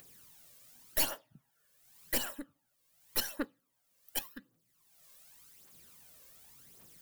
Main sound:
cough